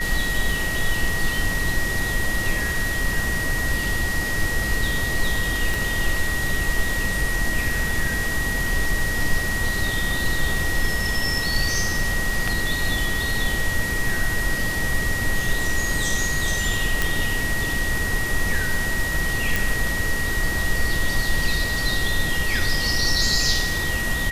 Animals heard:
Black-throated Green Warbler, Blackburnian Warbler, Chestnut-sided Warbler, Ovenbird, Veery